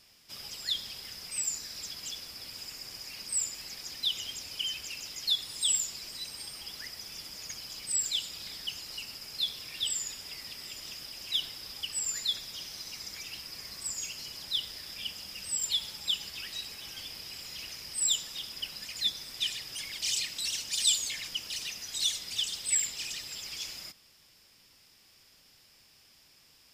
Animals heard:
Southern Black-Flycatcher, White-browed Sparrow-Weaver